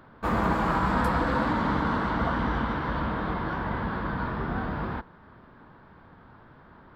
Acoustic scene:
street